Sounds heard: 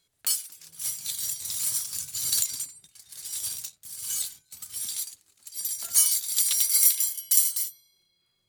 cutlery and silverware, domestic sounds and home sounds